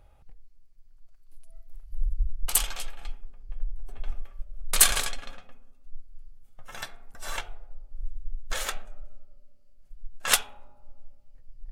Metal door TZIA n wind...
A small metal door at the mountains of Gia, Greece.
This wrought iron gate is to keep seeps in, in order not to escape - recorded with zoom h4n